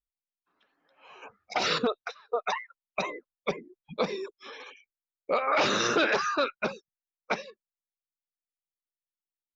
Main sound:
cough